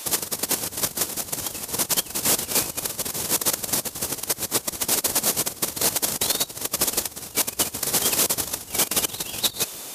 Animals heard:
American Robin, Hermit Thrush, Ovenbird, Purple Finch